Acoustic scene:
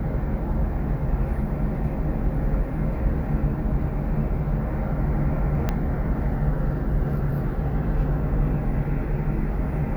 elevator